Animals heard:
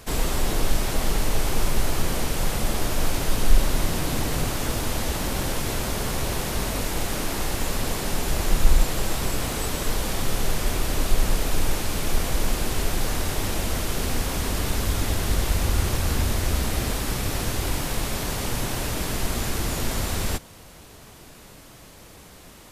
Golden-crowned Kinglet